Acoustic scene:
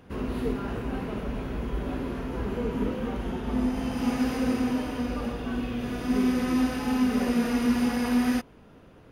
subway station